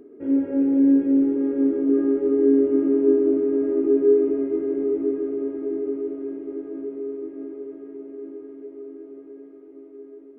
ghostly flute-like ambient soundscape